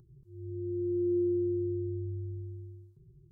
slobber bob F
Multisamples created with Adsynth additive synthesis. Lots of harmonics. File name indicates frequency. F
bass, metallic, additive, synthesis